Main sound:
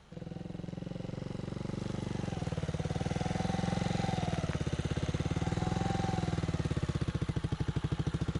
motorcycle